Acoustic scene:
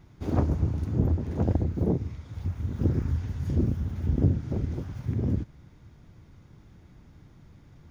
residential area